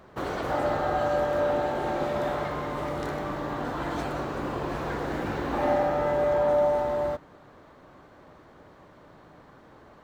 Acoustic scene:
crowded indoor